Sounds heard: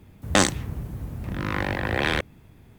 fart